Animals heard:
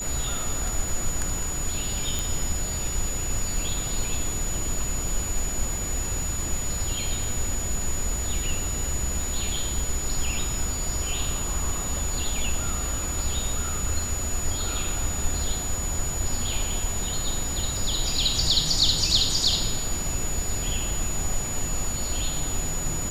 American Crow, Black-throated Green Warbler, Ovenbird, Red-eyed Vireo